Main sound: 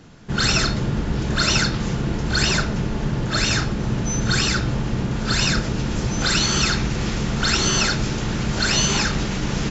slide rail